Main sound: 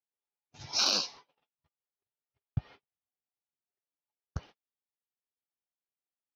sniff